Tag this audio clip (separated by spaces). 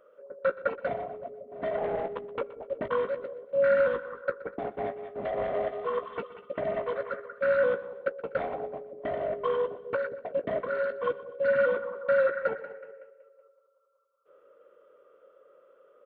data experiment atlas large collider hadron sonification physics lhc proton